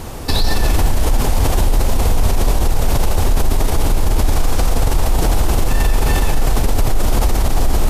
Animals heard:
Blue Jay, Common Yellowthroat